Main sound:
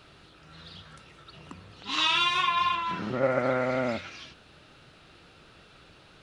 sheep or goat bleat